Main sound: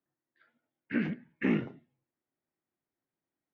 throat clearing